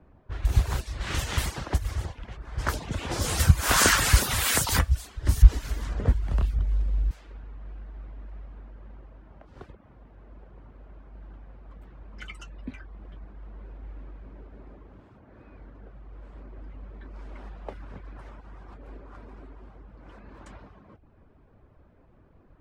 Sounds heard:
footsteps